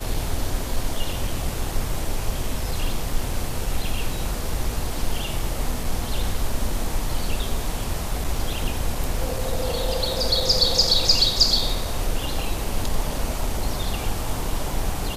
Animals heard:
Eastern Wood pewee, Ovenbird, Red-eyed Vireo